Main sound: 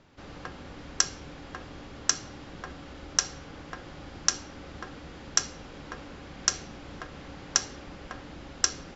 valve